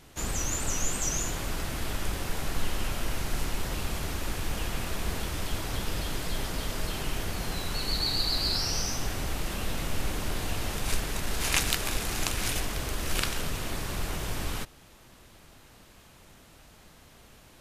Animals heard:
Black-and-white Warbler, Black-throated Blue Warbler, Ovenbird